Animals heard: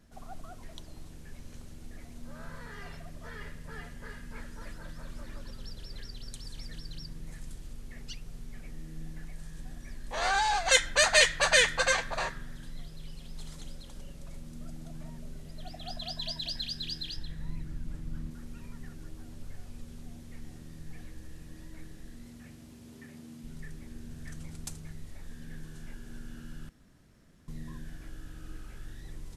Erckel's Francolin, Hawaii Amakihi, Wild Turkey